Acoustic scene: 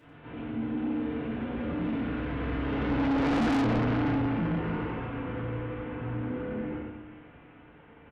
cafe